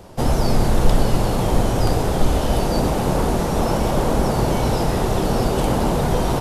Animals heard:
Red-winged Blackbird